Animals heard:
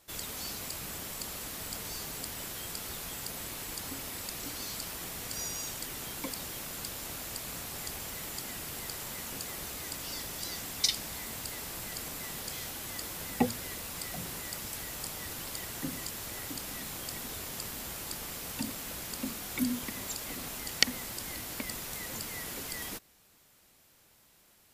Fork-tailed Drongo, Gray-backed Camaroptera